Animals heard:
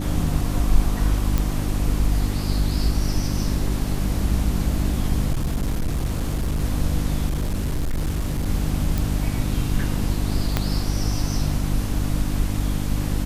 Northern Parula, Red-winged Blackbird